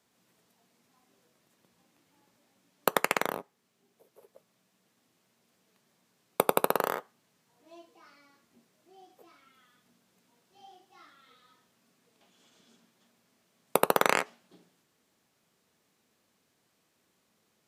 Ping Pong Ball Drop
Plastic ping-pong ball being dropped approx. one inch onto wooden table, recorded with internal mic of iPhone 4S (sorry to all audio pros 😢). Poor man's imitation of unknown hammer sound in grandfather clock chiming mechanism.
ball, bounce, drop, patter, ping-pong, ping-pong-ball, plastic